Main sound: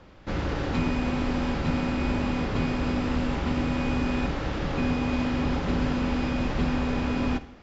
slide rail